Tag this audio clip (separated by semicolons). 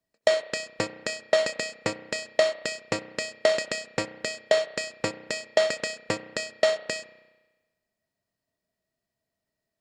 toy; percussion; Yamaha; PSS130; loop; electronic; rhythm